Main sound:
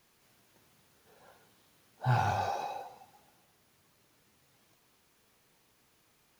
sigh